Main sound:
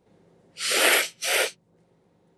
sniff